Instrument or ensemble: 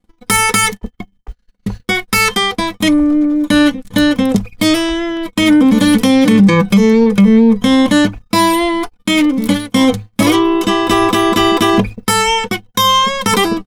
acoustic guitar